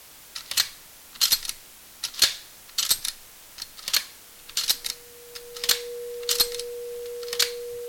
Shotgun Action Cycling
A Remington 1100 cycling without any shells. Recorded and edited with Audacity.
cock, gun, load, reload, rifle, shotgun